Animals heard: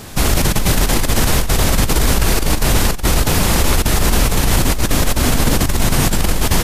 Blackburnian Warbler